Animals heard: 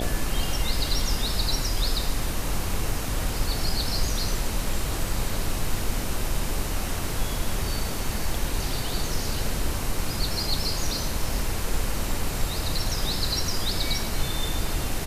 Common Yellowthroat, Hermit Thrush, Magnolia Warbler